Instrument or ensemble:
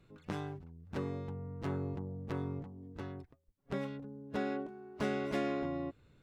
acoustic guitar